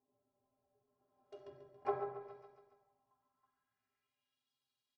a door closes
close, door, closing